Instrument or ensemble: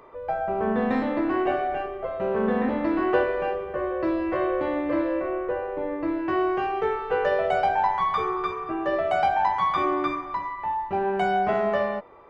solo piano